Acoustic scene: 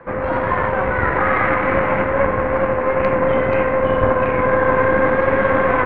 park